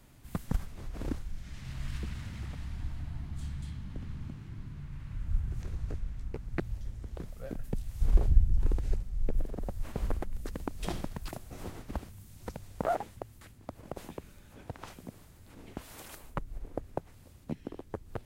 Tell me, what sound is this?
Snow Walinkg - B09h47m39s12feb2012
An unedited recording of me walking in the snow with leather shoes.
Recorded with a pair ofSE3 SE-Electronics and a Fostex FR-2LE.
foley, snow, snow-walking